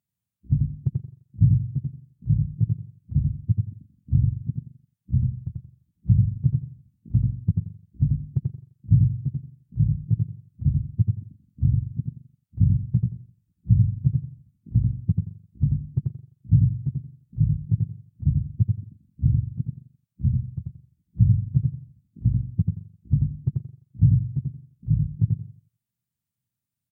Heart Beat
A fantastic and genuine heartbeat sound I created and after much processing, uploaded.
bump, heart, tense